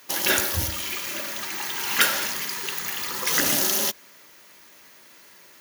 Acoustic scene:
restroom